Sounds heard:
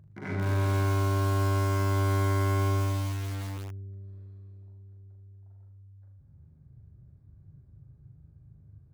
bowed string instrument, musical instrument, music